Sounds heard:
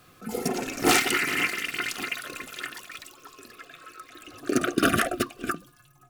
toilet flush, gurgling, domestic sounds and home sounds, water